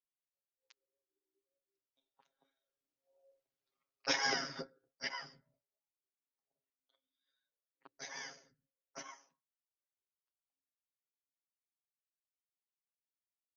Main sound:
cough